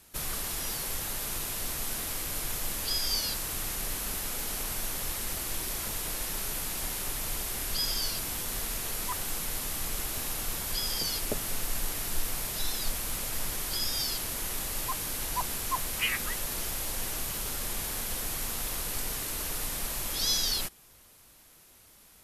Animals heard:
Chinese Hwamei, Hawaii Amakihi